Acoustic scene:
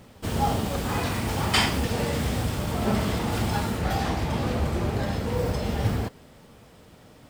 cafe